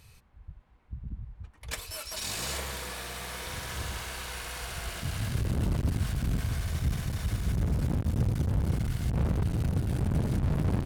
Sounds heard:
engine starting, engine